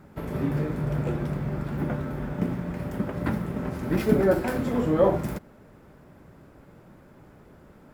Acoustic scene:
cafe